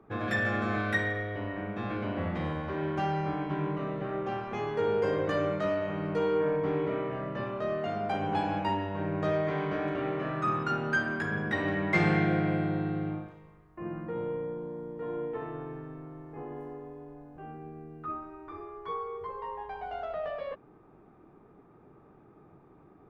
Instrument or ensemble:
solo piano